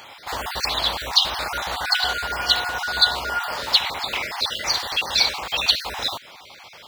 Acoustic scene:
park